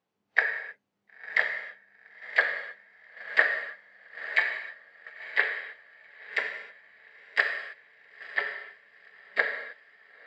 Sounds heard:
tick-tock, clock, mechanisms